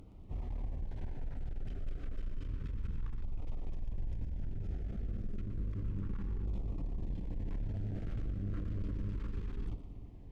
Factory Atmo
Factory Stea,punk Atmosphere
Cinematic, Travel, Buzz, Factory, Buzzing